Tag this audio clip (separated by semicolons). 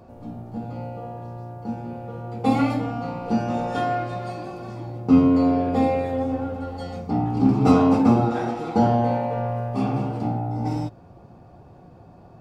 bottleneck-slide; national; resonator; reso-phonic; slide; stereo; tricone